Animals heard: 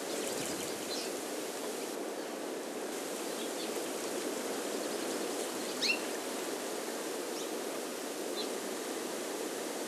Hawaii Amakihi